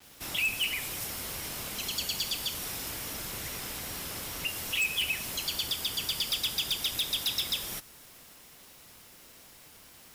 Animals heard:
Common Bulbul, Mariqua Sunbird